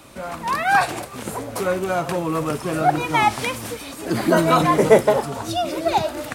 201007 Tichindeal VillageStore Evening st
An early autumn evening in front of the general store in the Transsylvanian village of Țichindeal/Romania. Some 20 villagers of all ages are sitting in front of the store, the grown ups chatting and drinking beer, the kids running around playing.
Recorded with a Rode NT-SF1 and matrixed to stereo.